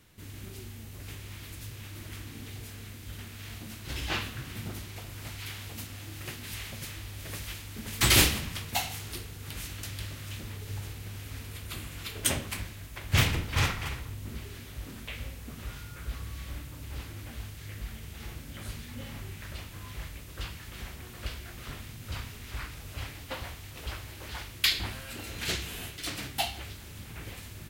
quiet hall with plastic doors and russian voices
Quiet hall with some voices, footsteps and plastic doors
stairs, steps, russia, doors, footsteps, hall, staircase